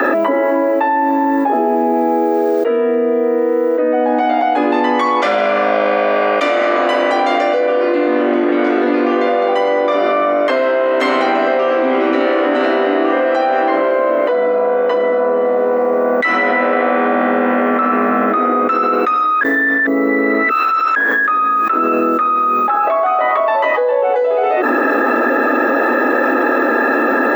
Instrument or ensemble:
solo piano